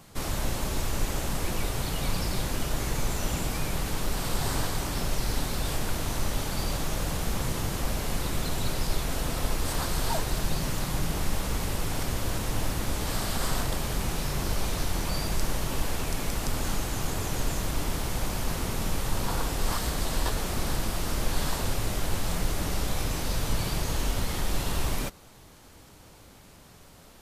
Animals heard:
American Redstart, Black-throated Green Warbler, Magnolia Warbler